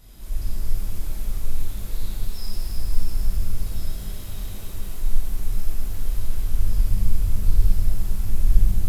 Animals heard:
Clark's Nutcracker, Rock Wren, White-crowned Sparrow, unidentified bird